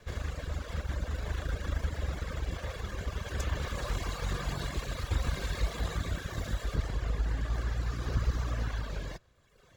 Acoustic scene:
street